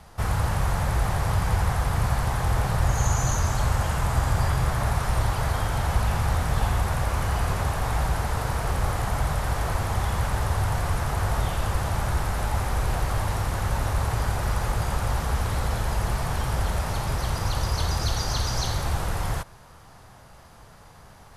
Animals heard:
Blue-winged Warbler, Ovenbird